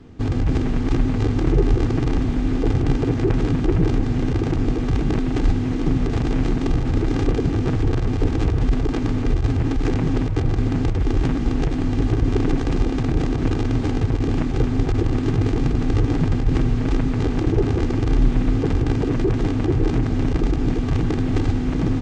20170421 Noise Hum and Crackles Created with Supercollider
Noise, hum, and crackles, created with programming in SuperCollider. This is created by playing around with Buffer recording and playing back.
hum, crackles, drone, noise